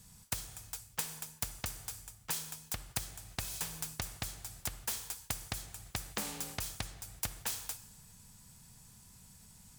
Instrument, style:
drum kit, rock